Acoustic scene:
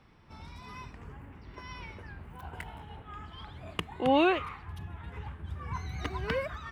park